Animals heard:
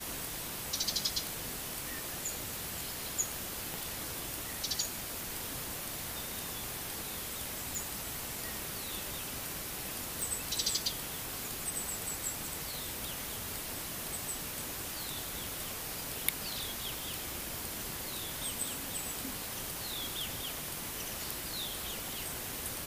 Beautiful Sunbird, Mouse-colored Penduline-Tit